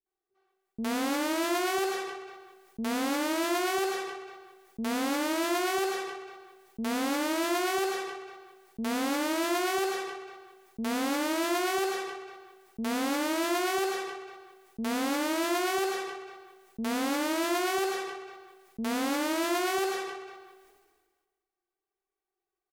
Alarm sound as being used in 1990s space craft and alien space ships of the united terran planet union.
Modeled in Audacity: 220 Sawtooth, +10 Semitones sliding shift, +silence, +Freeverb (0.3, 0.5, 0.5, 0.8, 0.4), +Normalize.